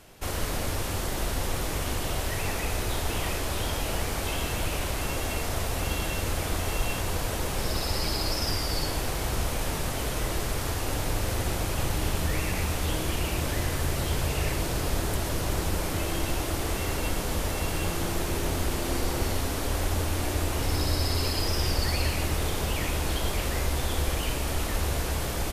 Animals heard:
American Robin, Orange-crowned Warbler, Red-breasted Nuthatch